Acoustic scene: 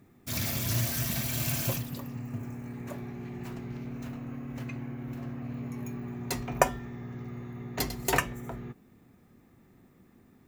kitchen